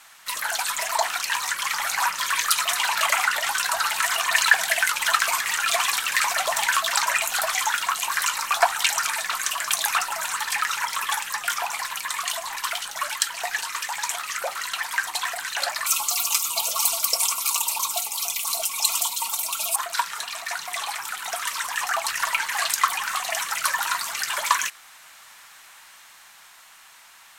Stream Under Bridge
A loopable stereo field-recording of a stream recorded flowing under a bridge. Rode NT-4 > Fostex FR2-LE
water, brook, stereo, loop, stream, tinkle, nant, beck, river, field-recording, tarn